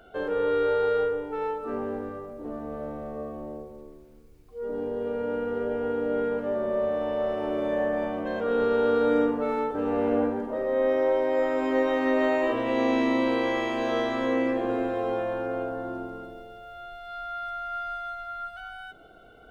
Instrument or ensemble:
wind octet